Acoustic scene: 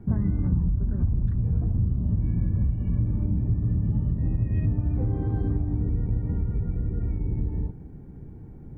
car